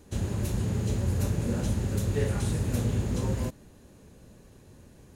A few minutes of tram ride in Wrocław / Poland
Recorded with Lenovo p2 smartphone.